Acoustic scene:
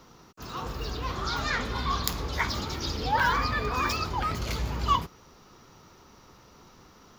park